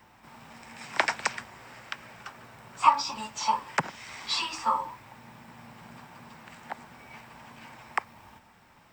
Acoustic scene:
elevator